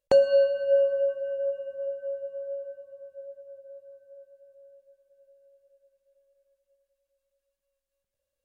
Synthetic Bell Sound. Note name and frequency in Hz are approx.
processed, synth